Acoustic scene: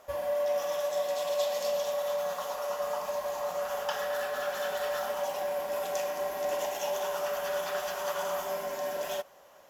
restroom